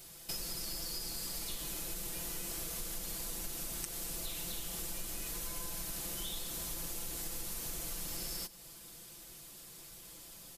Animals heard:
Black-throated Green Warbler, Blue-headed Vireo, Red-breasted Nuthatch, Yellow-rumped Warbler